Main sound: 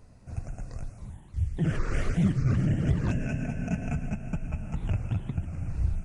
laughter